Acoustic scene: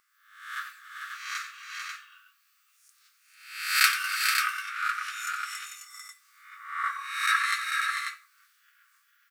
kitchen